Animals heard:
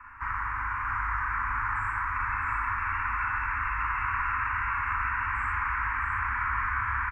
Northern Flicker, Ovenbird, Song Sparrow